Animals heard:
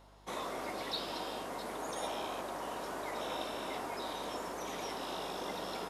Red-winged Blackbird